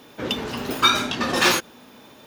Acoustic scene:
restaurant